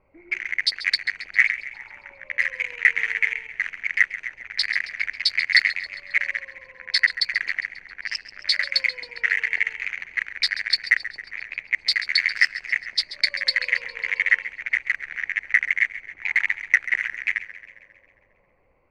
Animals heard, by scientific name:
Boana raniceps, Dendropsophus minutus, Dendropsophus nanus, Physalaemus albonotatus, Pithecopus azureus